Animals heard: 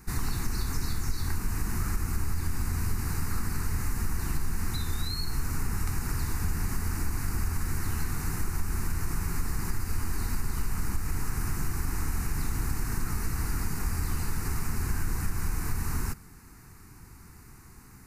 Blue-headed Vireo, Dark-eyed Junco, Eastern Wood pewee, Ovenbird